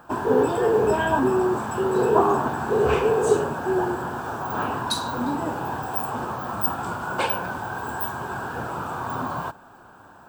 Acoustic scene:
residential area